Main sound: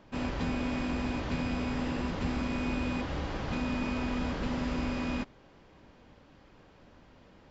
slide rail